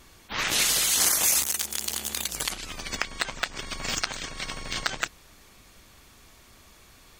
Sci-Fi - Effects - Interference, servo, filtered
fuse, charging, engine, space, interface, soundscape, spaceship, power, circuits, buzz, buzzing, scifi, swoosh, whoosh